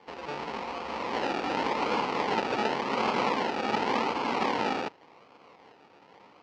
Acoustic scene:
subway